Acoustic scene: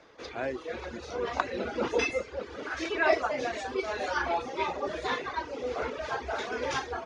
restaurant